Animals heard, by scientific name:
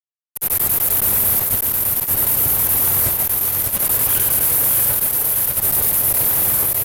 Myopsalta mackinlayi